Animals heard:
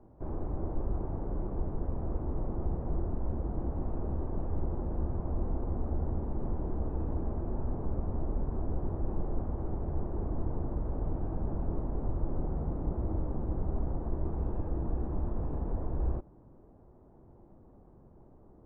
Blue Jay